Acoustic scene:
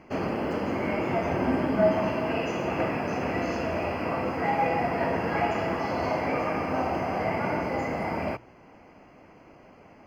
subway station